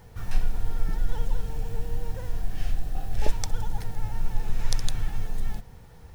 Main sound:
mosquito